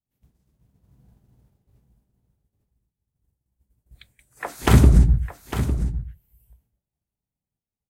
Fall on carpet
The sound of a person falling onto a carpet.
carpet, down, fall, falling, floor, onto